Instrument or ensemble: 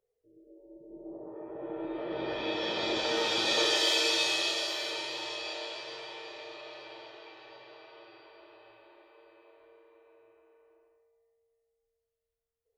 suspended cymbal